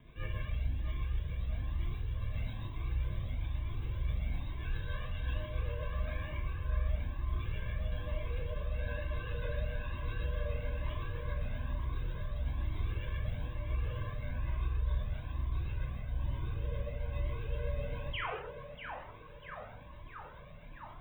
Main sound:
mosquito